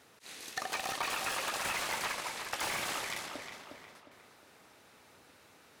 rs polystyrene handling 07
A session to test out my new Shure Motiv MV88. All recordings are of a bowl of polystyrene packing peanuts.
beads, packaging, packing, polystyrene, peanuts, S